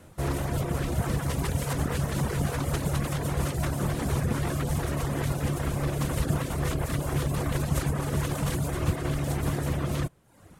Moottorivene, kumivene, ajoa / Rubber boat, motorboat, start, fast running, stopping, waves splatter against the boat, Yamaha 20 h.p. outboard motor
Käynnistys ja kovaa, nopeaa ajoa aallokossa veneen keulassa, läiskettä aaltoja vasten, pysähdys, moottori sammuu. Yamaha, 20 hv perämoottori.
Paikka/Place: Suomi / Finland / Pori
Aika/Date: 30.07.1993
Boat, Boats, Dinghy, Field-recording, Finland, Finnish-Broadcasting-Company, Kumivene, Moottorivene, Motorboat, Outboard-engine, Rubber-boat, Soundfx, Suomi, Tehosteet, Vene, Veneet, Veneily, Vesiliikenne, Waterborne-traffic, Yle, Yleisradio